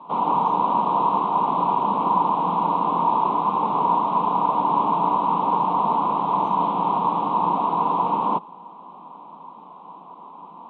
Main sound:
fan